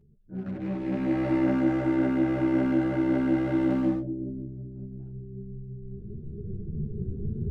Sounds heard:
bowed string instrument, musical instrument, music